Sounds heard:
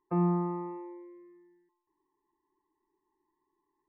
piano, keyboard (musical), musical instrument, music